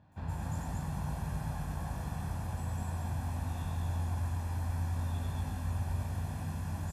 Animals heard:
Black-capped Chickadee, Blue Jay